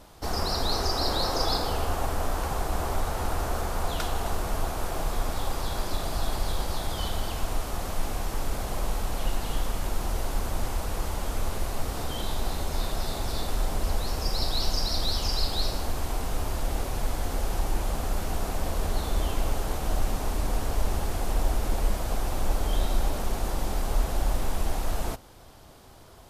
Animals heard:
Blue-headed Vireo, Common Yellowthroat, Ovenbird